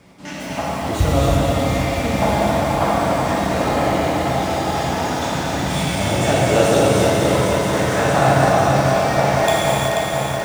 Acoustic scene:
restaurant